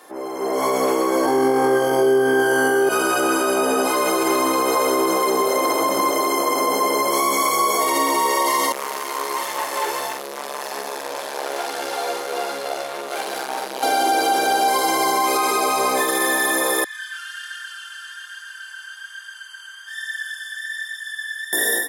Suspense strings
A suspense style cinematic tune played on keyboard with strings sound.
background, cinematic, dark, drama, film, music, score, sinister, strings, suspense, synth, tense